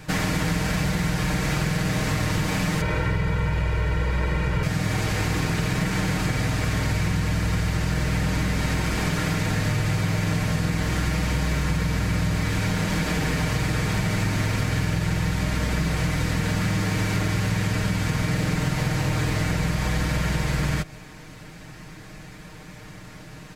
speed boat outboard motor medium gear down and shut off
boat, shut, off, gear, medium, speed, slow, outboard, down, motor